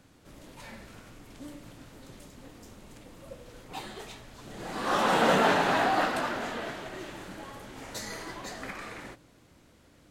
Crowd Laughing
A crowd of 3600 people laughing at a show in the Atlanta Fox Theatre. Recorded from the control booth.
Atlanta, field-recording, crowd, H6, Laughter, 3600, people